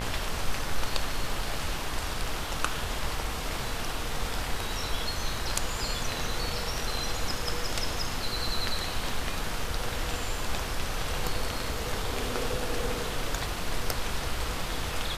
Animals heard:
Black-throated Green Warbler, Brown Creeper, Ovenbird, Winter Wren